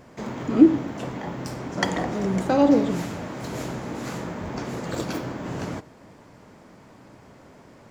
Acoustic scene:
restaurant